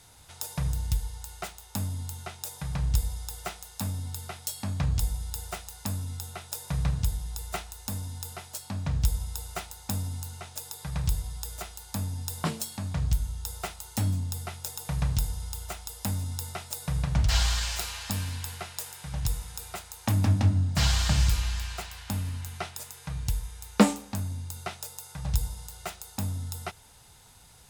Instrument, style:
drum kit, latin